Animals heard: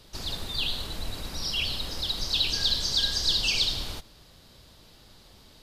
Dark-eyed Junco, Ovenbird, Red-eyed Vireo